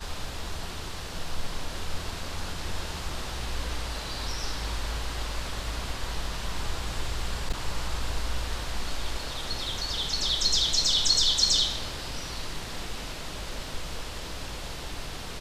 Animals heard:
Magnolia Warbler, Ovenbird